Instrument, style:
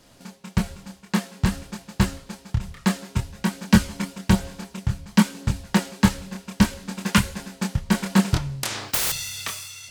drum kit, rock